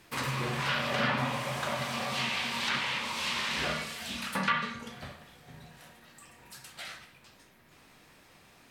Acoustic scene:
restroom